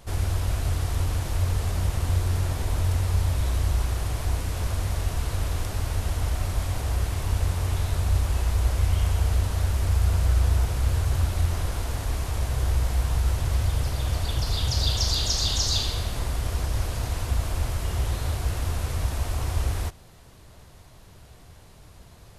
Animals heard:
Ovenbird